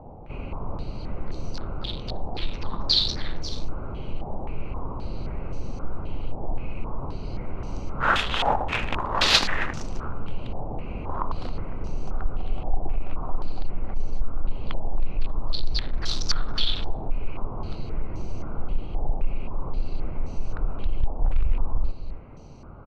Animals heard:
Ovenbird, Yellow-bellied Sapsucker